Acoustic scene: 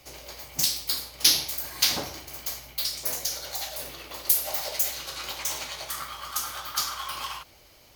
restroom